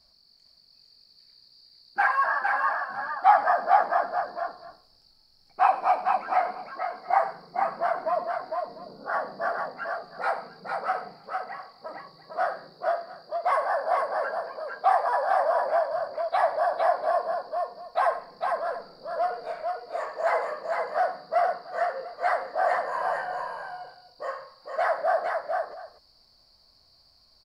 Atmosphere with crickets and dogs at night (rural land)
Atmosphere with crickets and dogs at night. Rural land, without any machine sounds. Mono sound, registered with microphone Sennheiser ME66 on boompole and recorder Tascam HD-P2. Brazil, october, 2013.
ambiance, ambience, ambient, atmos, atmosphere, background, brazil, cinema, cricket, dog, field, film, land, mono, night, recording, rural